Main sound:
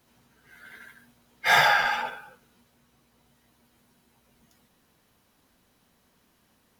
sigh